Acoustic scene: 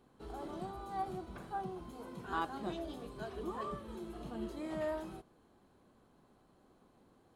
restaurant